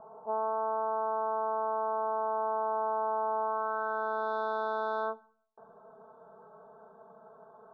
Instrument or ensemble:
trombone